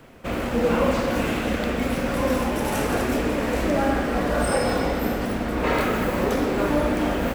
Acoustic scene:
subway station